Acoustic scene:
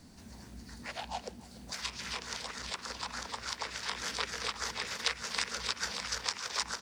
restroom